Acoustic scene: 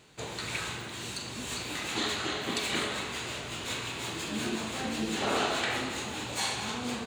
restaurant